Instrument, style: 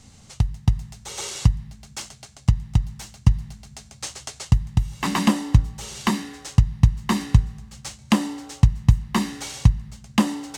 drum kit, funk